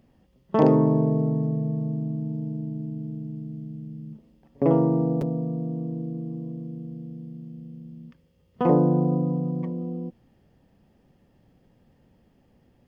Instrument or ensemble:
electric guitar